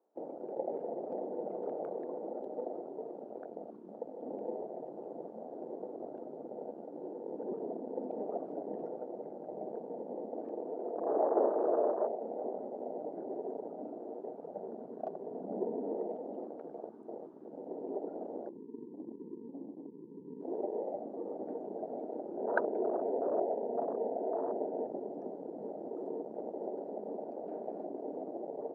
Under the waterfall
Underwater stream sound near to a noisy waterfall in a small river.
Recorded with GoPro Hero3+ Silver Edition.
river, underwater, stream, waterfall